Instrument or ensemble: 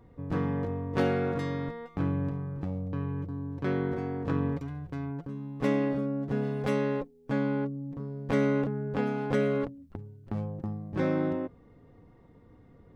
acoustic guitar